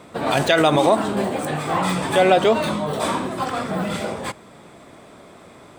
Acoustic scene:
restaurant